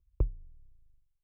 just a kick